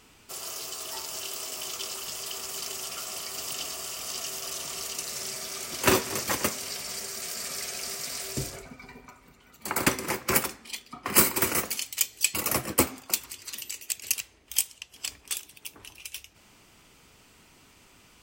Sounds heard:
cutlery dishes, running water